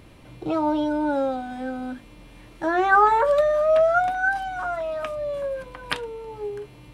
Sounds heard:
speech, human voice